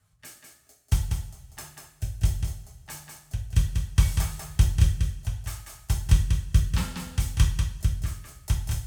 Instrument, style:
drum kit, rock